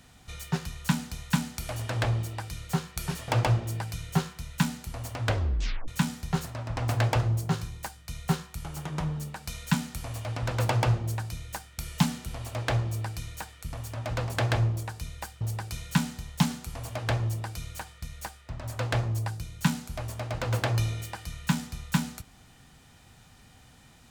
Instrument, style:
drum kit, latin